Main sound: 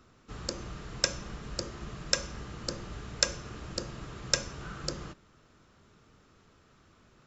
valve